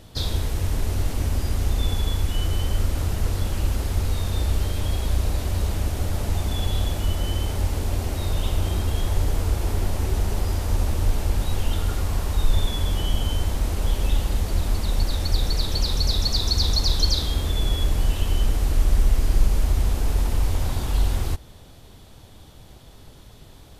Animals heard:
Black-capped Chickadee, Black-throated Green Warbler, Ovenbird, Red-eyed Vireo, Wild Turkey